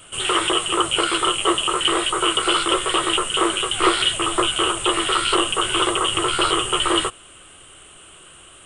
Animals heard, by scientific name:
Boana bischoffi, Boana faber, Scinax perereca, Sphaenorhynchus surdus